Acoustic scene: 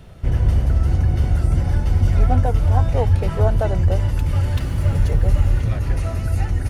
car